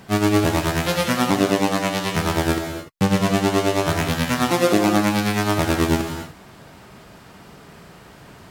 Dubstep synth to accompany bass wobble in this pack. Oscillates every beat at 140bpm.